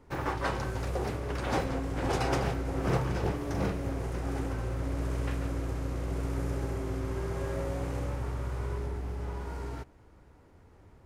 A company is digging up big stones and old movement our street with CAT 312C to add new movement. Has lived with the sounds for about 2 months. Could not resist to record.
With a compressor I keep the peaks down
Recorder F4 Zoom
Microphones 2 CM3 Line Audio
Rycote Stereo Baby Ball´s as windshield
Software Audacity Wavelab